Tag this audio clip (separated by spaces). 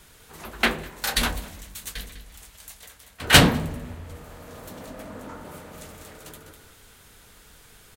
binaural elevator field-recording machine